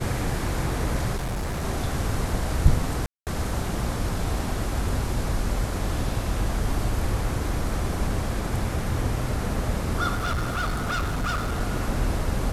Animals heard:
American Crow